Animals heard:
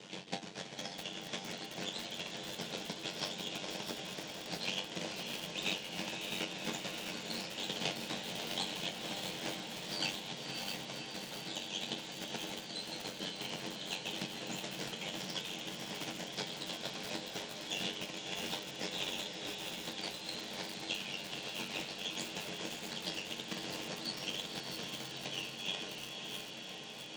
Eastern Wood pewee, Ovenbird, Red-eyed Vireo